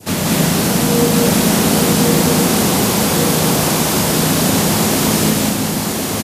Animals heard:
Blackburnian Warbler, Mourning Dove